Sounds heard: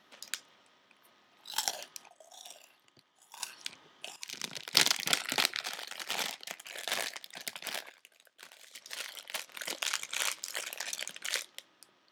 chewing and mastication